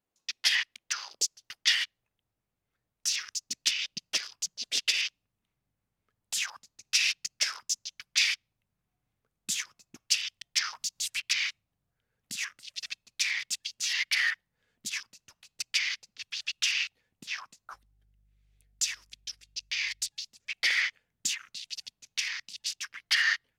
closed-mouth beatboxing. Various scratch sounds and other SFX - all done with my vocals, no processing.
bass, beatbox, beatboxing, chanting, drum, drums, industrial, loop, looping, loops, male, mansvoice, percussion, strange, tribal, vocals, whish, whoosh, wipe